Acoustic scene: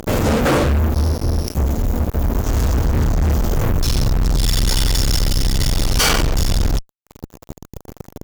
elevator